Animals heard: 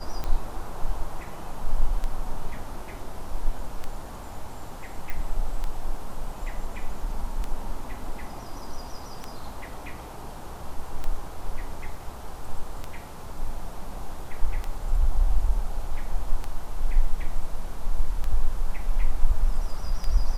Golden-crowned Kinglet, Hermit Thrush, Yellow-rumped Warbler